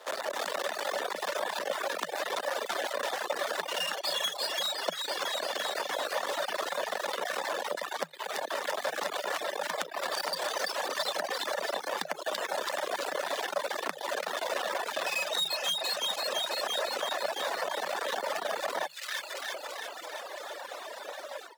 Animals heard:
Bay-breasted Warbler, Black-throated Green Warbler, Hermit Thrush, Red-eyed Vireo